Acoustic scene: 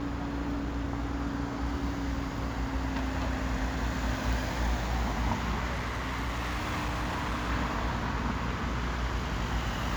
street